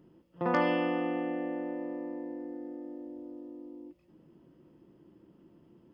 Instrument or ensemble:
electric guitar